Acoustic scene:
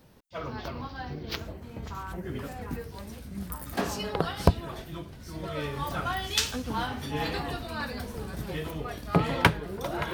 crowded indoor